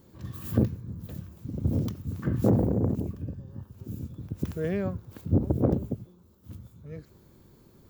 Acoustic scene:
residential area